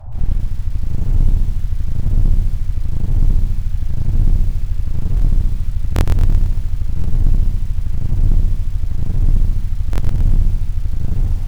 Electric background, where you can hear a very similar motor with electromagnetic noise interference.